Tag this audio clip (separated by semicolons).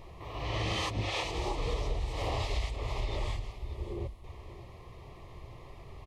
diizzy; turn; UPF-CS14; campus-upf